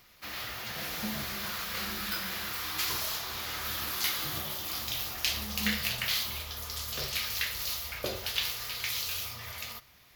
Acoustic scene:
restroom